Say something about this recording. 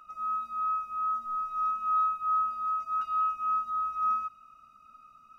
singing-bowl-wood02
Another recording of the same singing bowl played with the wood part of the mallet. This is supposed to match the third chakra, also known as the throat chakra.
bowl, tibetan